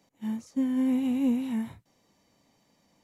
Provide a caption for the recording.
voc snippets 1 note (3)
separate female vocal notes
vocal, female, voice, sing